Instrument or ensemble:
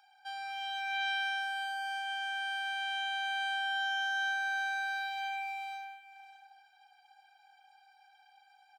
clarinet in bb